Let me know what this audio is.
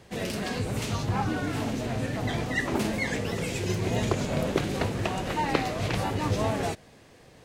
Recording of a village main square where people are having a drink outside. This has been done at St Gildas de Rhuys in Bretagne